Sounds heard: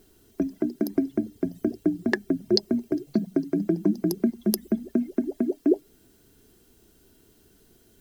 liquid